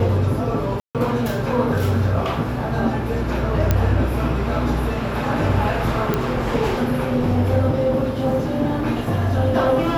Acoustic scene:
cafe